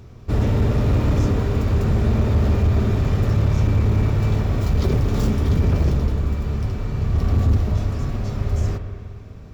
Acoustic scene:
bus